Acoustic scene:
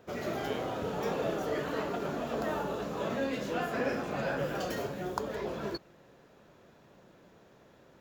cafe